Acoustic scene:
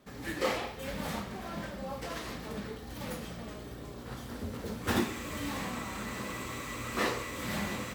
cafe